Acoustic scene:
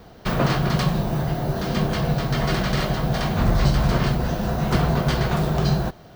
elevator